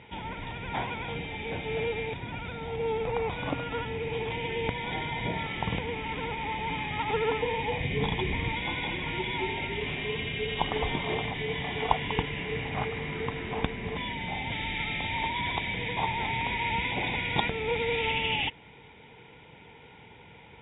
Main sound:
mosquito